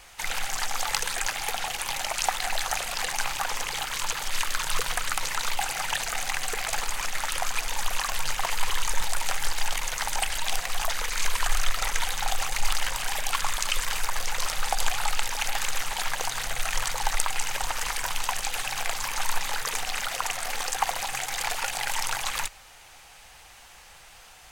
On a hike by a lake, there were several small and cute sounding streams. Each with it's own character. Recorded with a pair of AT4021 mics into a modified Marantz PMD661.